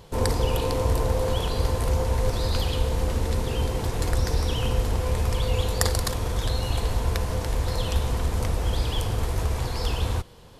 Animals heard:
Red-eyed Vireo